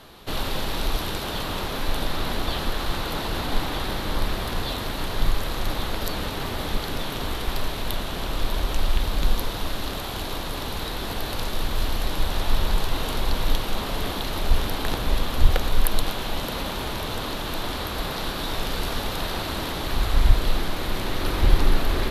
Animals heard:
House Finch